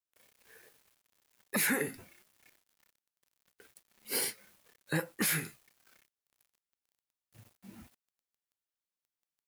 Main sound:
sneeze